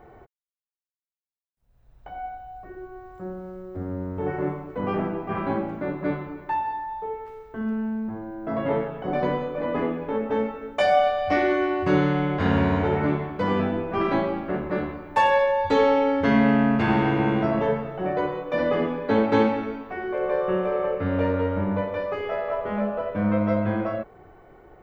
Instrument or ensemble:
solo piano